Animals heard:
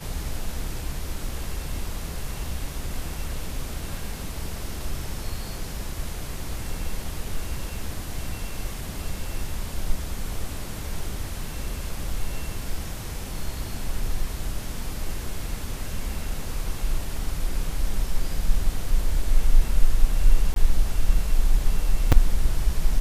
Black-throated Green Warbler, Red-breasted Nuthatch